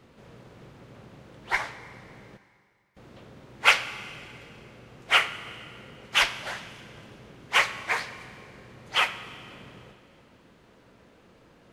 thin reeds of bamboo, swished to make sound of punch before landing, sword swing etc.
Recorded with a Zoom H24n.
bamboo, before, punch, slice, strike, swing, swish, swoosh, sword, sword-slash, woosh